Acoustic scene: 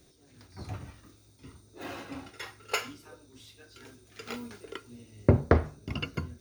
kitchen